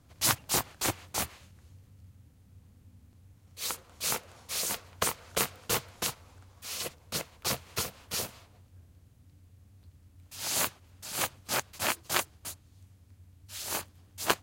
Brushing off a down/nylon jacket, as if dusting snow (or rain or dust) off of someone's shoulders. Could be used for many different swishing noises.
Recorded with stereo NT1a mics in a soundbooth. Volume boosted in Audacity. No other effects.